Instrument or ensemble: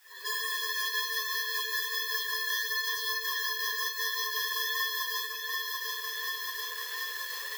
harmonica-hohner-super